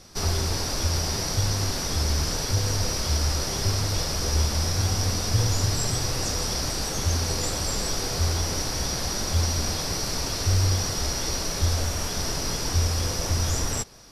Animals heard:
Andean Emerald